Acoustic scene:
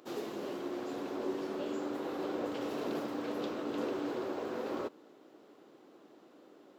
bus